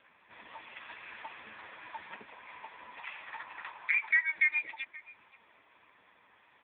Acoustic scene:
car